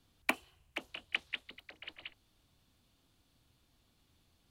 Ice Crack 9
break, crack, foley, ice, ice-crack, melt